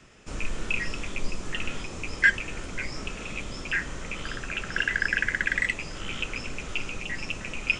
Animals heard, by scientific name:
Boana bischoffi, Boana leptolineata, Scinax perereca, Sphaenorhynchus surdus